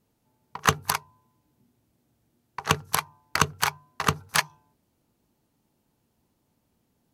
es-stamp
self inking stamp